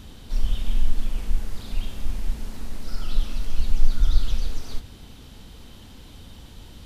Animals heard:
American Crow, Ovenbird, Red-eyed Vireo